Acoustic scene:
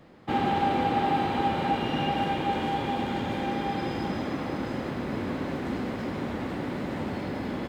subway station